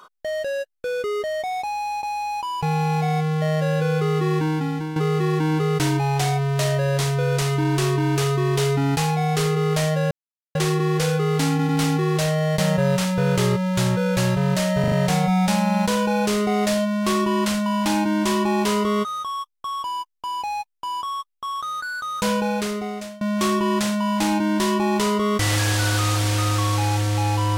Pixel Song #15
Music, Pixel, short